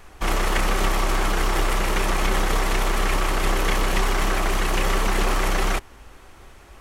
Recorded in Bangkok, Chiang Mai, KaPhangan, Thathon, Mae Salong ... with a microphone on minidisc